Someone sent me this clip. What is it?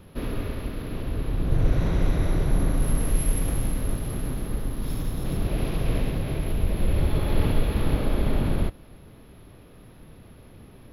Ghosts in the Wind
Made with background in mind for horror oriented media.
Ambient, Atmosphere, Background, Cinematic, Dark, Drone, Film, Ghosts, Horror, Movie, Wind